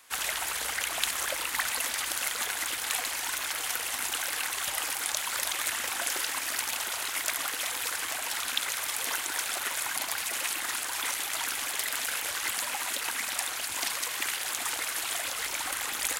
small river
Recorded in south germany, black forest- Zoom H4N
Nature, Peaceful